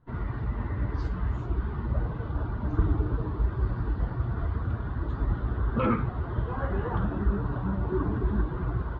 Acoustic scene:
residential area